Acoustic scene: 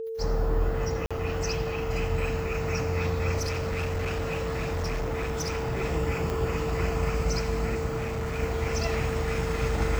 residential area